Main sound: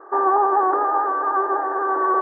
mosquito